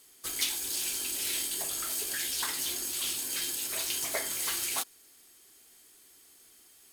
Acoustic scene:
restroom